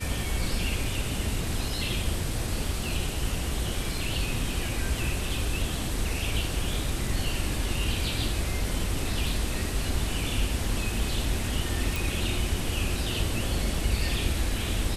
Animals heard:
Red-eyed Vireo, Wood Thrush